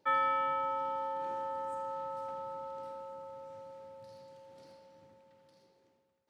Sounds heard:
percussion, musical instrument, music